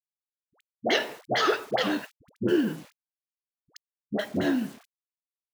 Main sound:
throat clearing